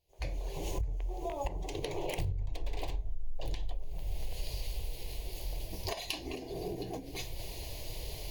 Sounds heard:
footsteps, window open close